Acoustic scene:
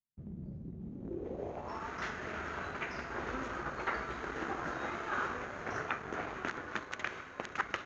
subway station